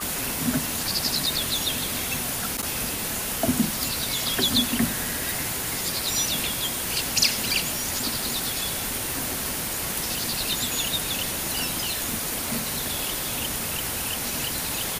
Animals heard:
Red-backed Scrub-Robin, White-browed Sparrow-Weaver